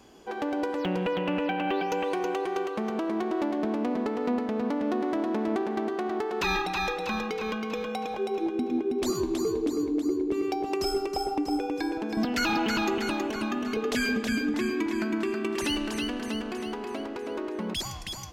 1 minute 06 second reel from my track “The Clock Sleeps” from my album Mechanisms 2. This reel has 4 splices.